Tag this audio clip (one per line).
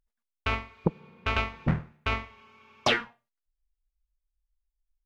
stereo
synth